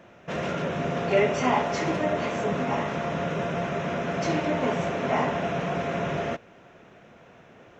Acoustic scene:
subway